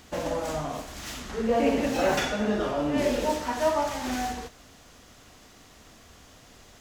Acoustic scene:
crowded indoor